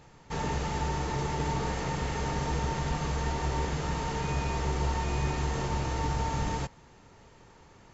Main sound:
fan